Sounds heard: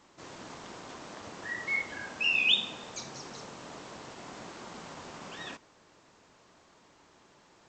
bird vocalization and bird call and bird song, bird, wild animals, animal